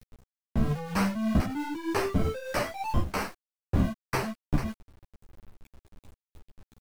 Beep Scale
This is just a weird song I put together in 1 minute. It repeats OFTEN. I made it using BeepBox.
Thanks!
Beep, Electro, Loop, Short, Techno